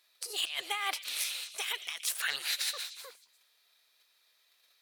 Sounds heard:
laughter, human voice